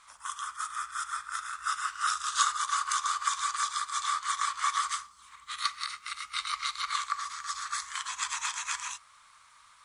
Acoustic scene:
restroom